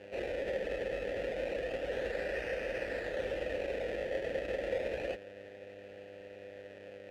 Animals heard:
American Robin